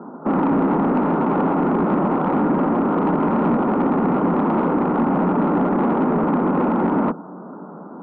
AUH Inflight ambience HPOFF
Etihad Airways - BOEING 777-300ER Business Class Cabin - In-flight ambience 2 minutes duration during a quiet time.
Stereo recording. Edirol R09HR with Sound Professionals Binaural mics positioned on blanket over lap.